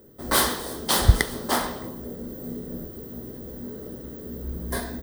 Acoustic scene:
elevator